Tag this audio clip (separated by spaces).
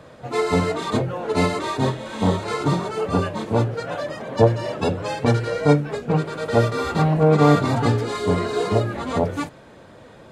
alpine alps austria bavaria field-recording folk-music openair switzerland